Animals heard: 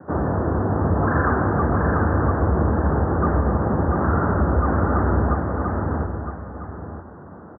Red-bellied Woodpecker